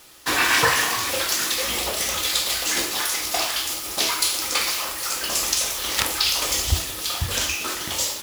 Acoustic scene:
restroom